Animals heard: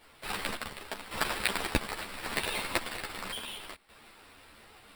Iiwi